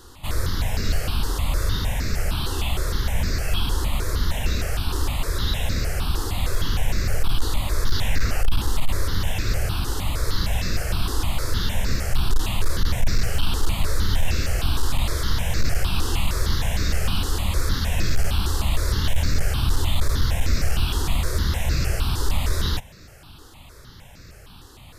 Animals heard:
Red-eyed Vireo